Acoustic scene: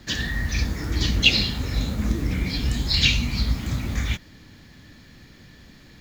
park